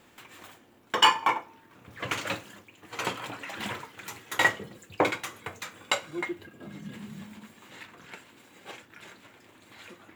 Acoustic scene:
kitchen